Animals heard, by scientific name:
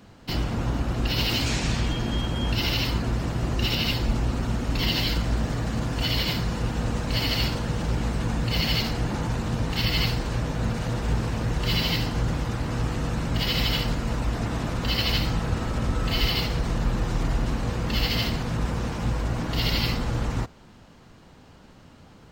Pterophylla camellifolia